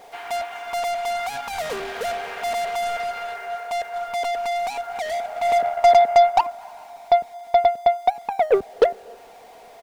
A distorted synth melody created with the Helm freeware synthesizer and fabfilter's Saturn distortion unit